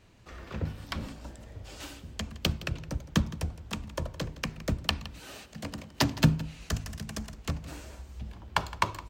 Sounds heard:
keyboard typing